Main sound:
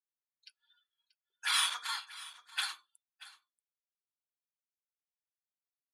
cough